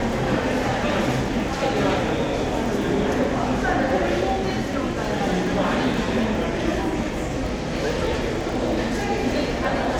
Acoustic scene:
crowded indoor